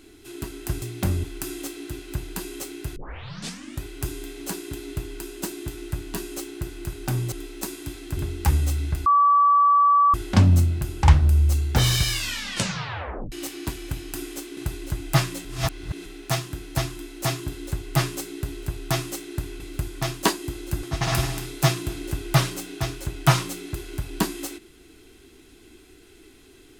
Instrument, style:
drum kit, latin